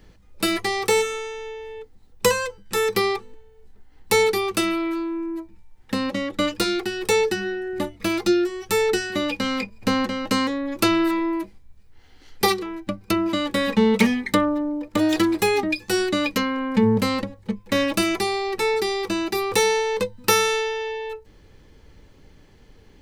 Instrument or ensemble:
acoustic guitar